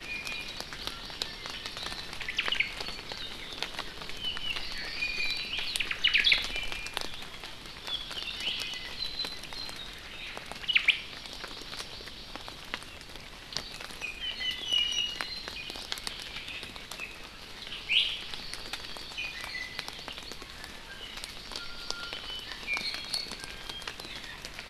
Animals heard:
Apapane, Hawaii Amakihi, Iiwi, Omao